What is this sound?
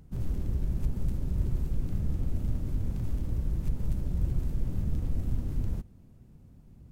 A long darkish ambiance.
sad, noise, happy, ambiance, limbo, dark, ambient